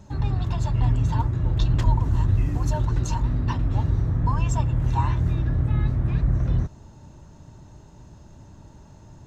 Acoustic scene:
car